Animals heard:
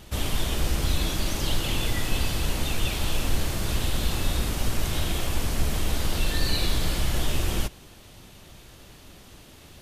Chestnut-sided Warbler, Eastern Wood pewee, Red-eyed Vireo, Wood Thrush